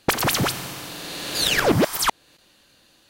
ELECTRIBE SCQUELTCH 3
Another squelchy sound I made on my Korg Electribe SX. this one was edited and part of it was reversed
electribe, sx, fx, electro